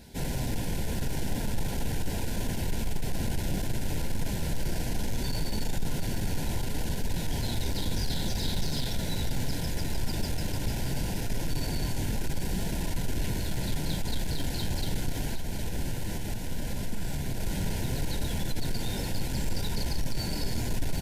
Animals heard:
Black-throated Green Warbler, Ovenbird, Winter Wren